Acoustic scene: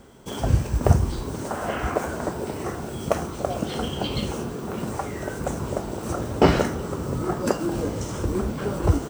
residential area